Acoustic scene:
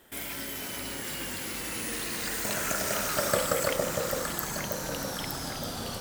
restroom